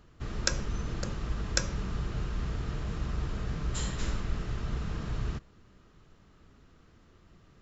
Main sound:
valve